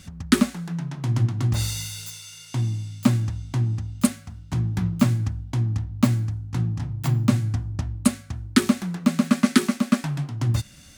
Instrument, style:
drum kit, rock